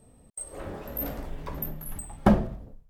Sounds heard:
sliding door, door, domestic sounds and home sounds